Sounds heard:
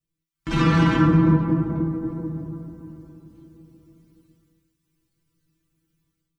explosion